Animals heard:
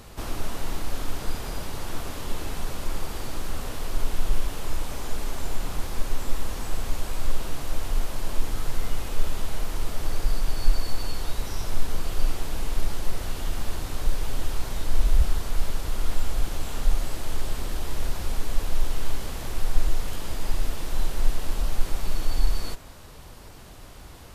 Black-throated Green Warbler, Blackburnian Warbler